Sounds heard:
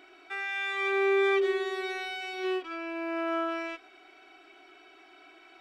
bowed string instrument, musical instrument, music